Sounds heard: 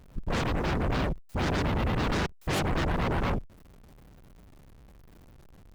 scratching (performance technique), musical instrument, music